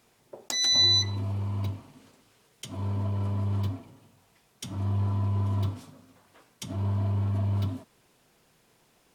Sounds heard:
engine